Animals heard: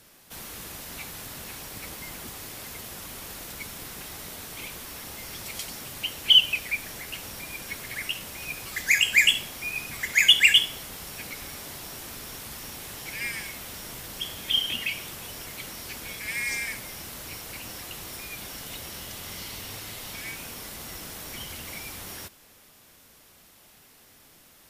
Common Bulbul, White-bellied Go-away-bird, White-browed Robin-Chat